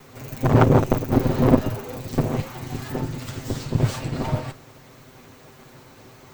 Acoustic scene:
park